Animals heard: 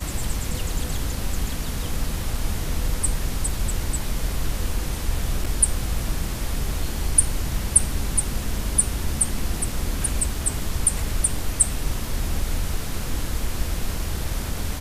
American Goldfinch, Black-throated Green Warbler, Unknown